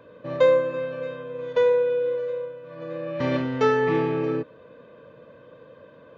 PianoAbstract ubik
I wrote and designed this little "abstract-piano" piece exclusively for TheFreeSoundProject. Haven't seen too many abstract-type piano sounds out there, maybe I'm just weird like that, lol.. Merry Christmas & a Happy New Year to all - 2007!